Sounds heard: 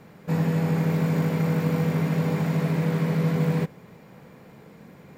microwave